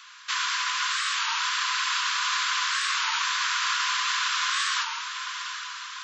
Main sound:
fan